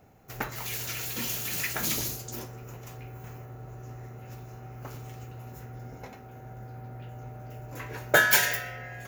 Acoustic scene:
kitchen